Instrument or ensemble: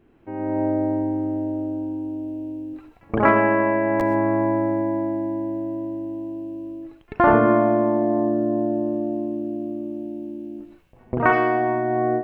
electric guitar